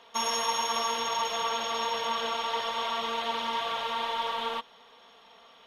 dead Verstorben
cinematic, synthesiser, planet, atmosphere, Melody, jupiter, technique, drone, sadness, reverb, venus, mars, voice, saturn, synth, space, sound-design, Background, mekur, processed, sci-fi, choir, ambience, Soundscapes, soundscape, thunder, UranusAtmospheres